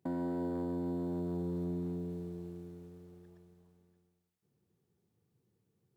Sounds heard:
acoustic guitar, guitar, plucked string instrument, musical instrument, music